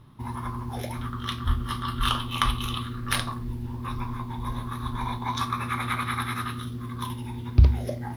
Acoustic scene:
restroom